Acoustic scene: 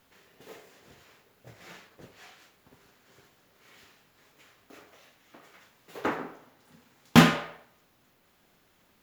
restroom